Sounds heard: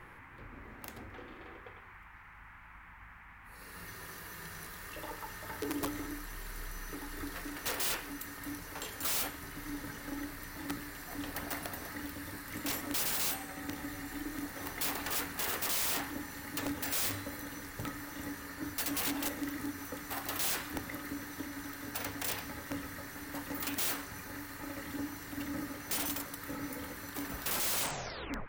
cutlery dishes, running water